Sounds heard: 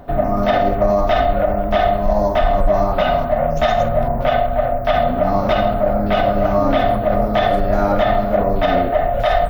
singing, human voice